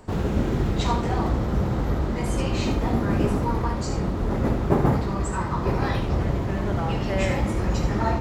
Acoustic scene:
subway